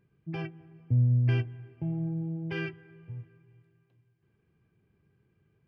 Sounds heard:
electric guitar, guitar, plucked string instrument, musical instrument, music